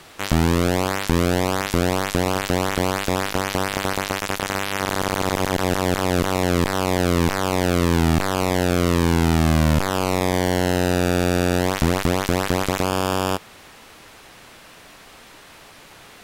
A sample recording from a freshly built Atari Punk Console.